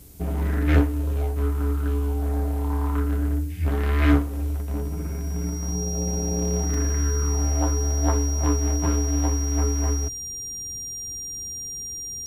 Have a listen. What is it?
Didgeridoo and shaker - D key
Playing a didgeridoo in D and other instruments at the same time.
And for more awesome sounds, do please check out my sound libraries.
didgeridoo, australia, shaker, didjeridu, tribal